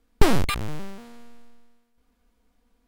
A glitchy percussion sort of sound with some high frequency and just generally weird. Created with a Nord Modular synth patch.